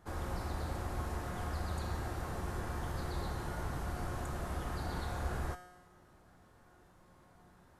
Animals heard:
American Goldfinch